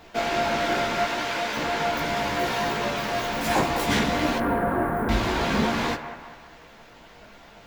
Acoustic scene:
subway